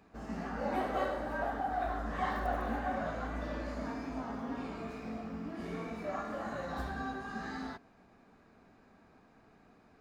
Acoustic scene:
crowded indoor